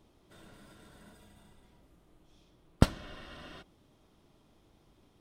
Vader Machine
This is a machine I recorded from a lab that designs water meters, and other water movement equipment. It actually has nothing to do with breathing, but we joked that it had a Vader like quality to it. Enjoy!
Vader, breathe, breathing-machine, lung, lung-machine, machine, water